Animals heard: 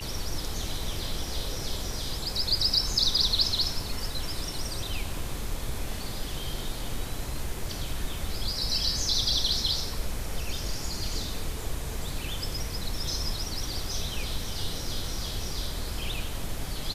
Chestnut-sided Warbler, Eastern Wood pewee, Golden-crowned Kinglet, Ovenbird, Red-eyed Vireo